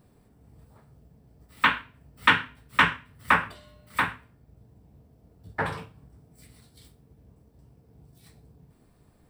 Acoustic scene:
kitchen